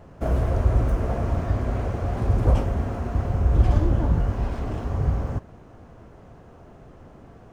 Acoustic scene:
subway